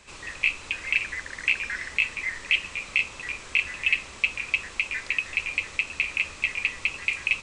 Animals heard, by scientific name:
Boana bischoffi, Sphaenorhynchus surdus